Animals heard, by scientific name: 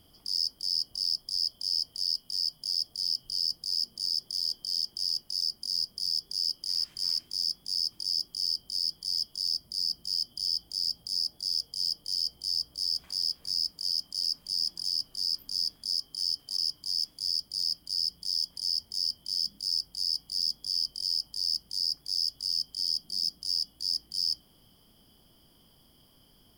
Eumodicogryllus bordigalensis